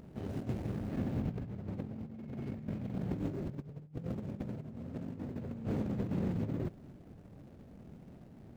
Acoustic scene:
bus